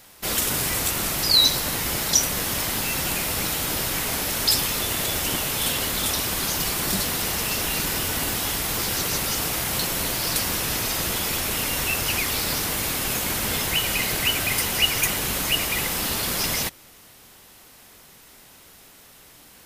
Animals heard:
Common Bulbul